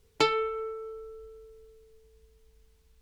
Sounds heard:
plucked string instrument, musical instrument, music